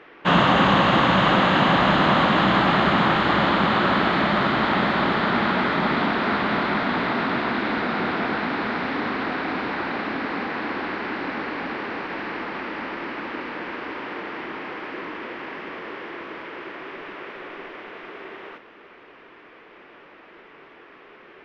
depths-of-hell
demons, ambience, hell, horror, ambiant, god, evil, angel, ambient, lucifer, demon, realm, ambiance, heaven, soundscape, spiritual, angelic, devil, spirit, satan